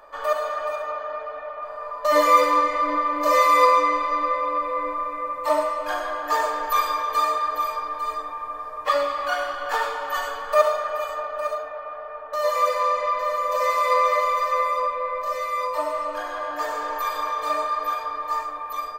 violin muckabout
Recorded myself mucking about on the violin and got this little riff. Put some reverb on it but that's about all. The Riff Begins with a db duo note.